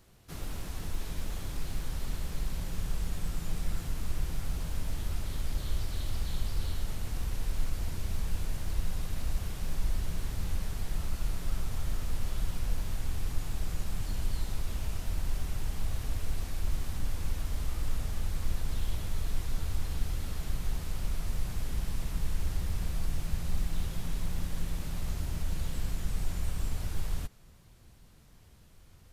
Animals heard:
Blackburnian Warbler, Ovenbird